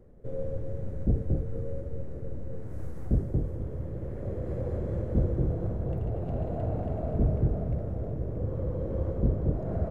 Horror ambient soundscape loop
This track's name is "I want to believe" :)
I made this music in 2004 for a study project in school. The game was sort of a 2D horror and exploration game. I remember that we wanted "generative" music in the sense that several layers overlapped according to the actions.
It loops.
sinister, soundscape, alien, ambient, suspense, fear, atmosphere, loop, threat, creepy, ufo, soundtrack, spooky, music, dark, film, scary, background, game, horror, sound, dramatic, haunted